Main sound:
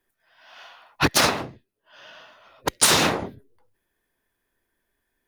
sneeze